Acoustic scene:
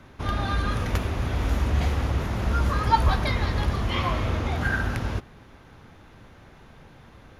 residential area